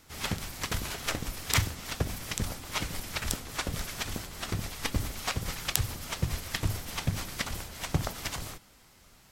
concrete 03c slippers run
Running on concrete: slippers. Recorded with a ZOOM H2 in a basement of a house, normalized with Audacity.
footsteps, step, steps